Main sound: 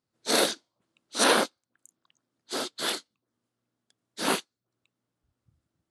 sniff